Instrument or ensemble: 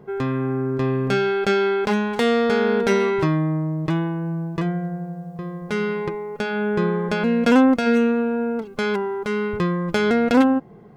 acoustic guitar